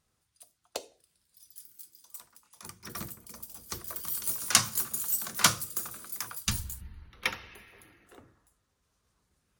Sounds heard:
door open close, keychain, light switch